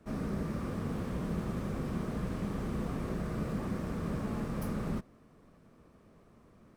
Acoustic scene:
subway